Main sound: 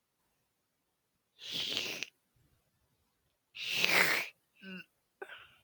throat clearing